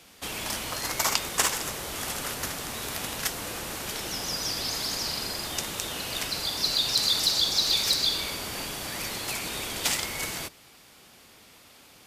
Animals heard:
Chestnut-sided Warbler, Dark-eyed Junco, Ovenbird, Rose-breasted Grosbeak, White-throated Sparrow